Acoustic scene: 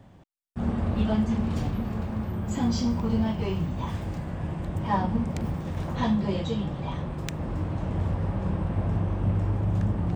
bus